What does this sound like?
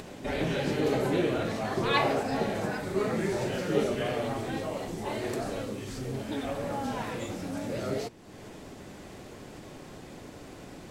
danish crowd
Plenty of people talking in danish with no other major noises. Build-in microphones ZOOM H2 recorder.
chat, crowd, danish, danske, field-recording, people, restaurant, talk